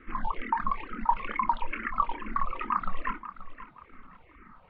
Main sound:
stream or river